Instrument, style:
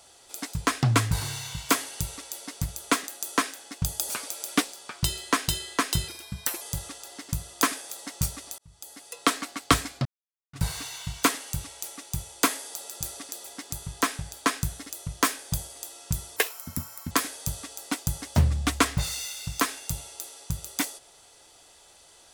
drum kit, funk